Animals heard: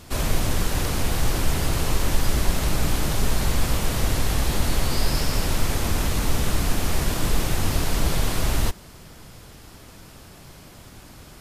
Black-throated Blue Warbler